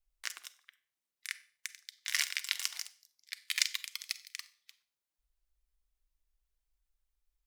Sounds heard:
crushing